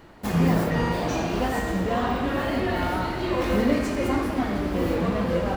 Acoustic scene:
cafe